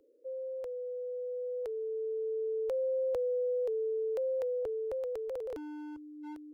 GLISIC Marijana 2020 2021 suspense
For this sound, I put 3 higher and higher tones from 523.26 hz to 441.50 hz that I copied and pasted several times, shortening them each time, then I ended up with a 200 hz tone on which I increased the level and added the wahwah effect and an echo.